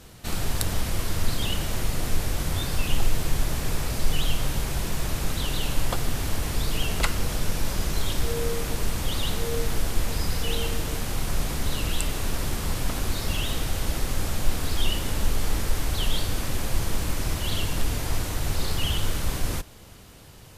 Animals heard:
Mourning Dove, Red-eyed Vireo